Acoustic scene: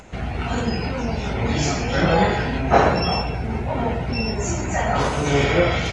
restaurant